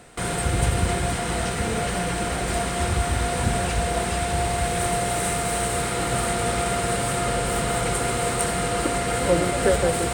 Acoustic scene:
subway